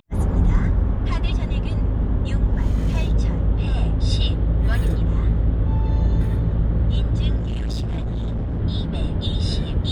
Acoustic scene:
car